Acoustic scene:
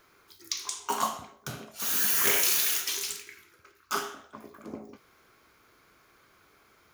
restroom